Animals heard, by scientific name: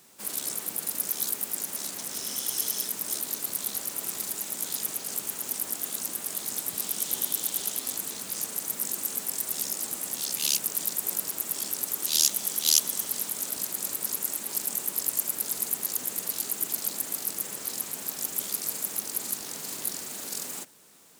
Arcyptera fusca